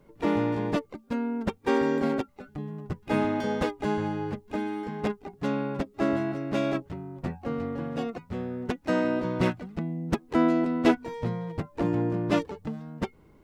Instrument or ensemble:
acoustic guitar